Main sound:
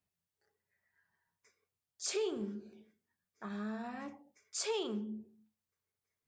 sneeze